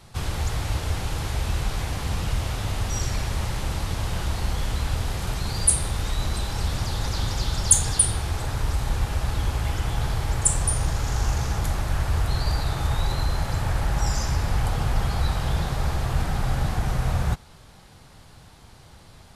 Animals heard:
American Robin, Eastern Wood-Pewee, Ovenbird, Song Sparrow, Warbling Vireo